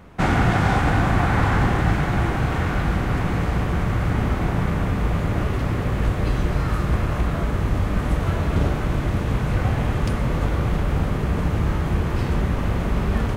ambience Vienna Burgring tramways cars ambulance drive by
Ambience recording from the street Burgring in Vienna, Austria. With tramways, cars and an ambulance drive-bys.
Recorded with the Zoom H4n.